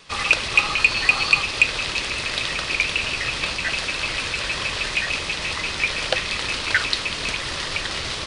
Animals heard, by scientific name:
Boana prasina, Elachistocleis bicolor, Sphaenorhynchus surdus